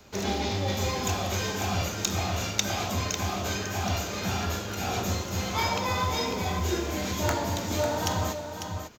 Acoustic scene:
restaurant